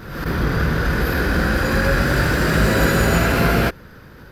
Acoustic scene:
street